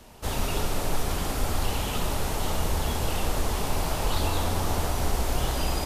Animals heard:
Black-throated Green Warbler, Red-eyed Vireo